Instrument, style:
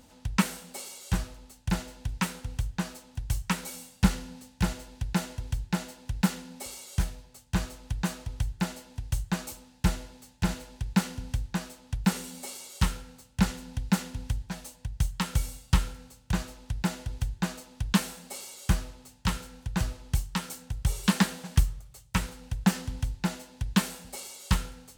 drum kit, neworleans